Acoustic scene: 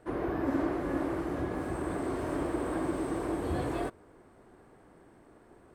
subway